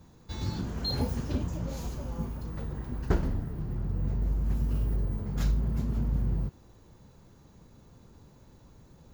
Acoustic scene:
bus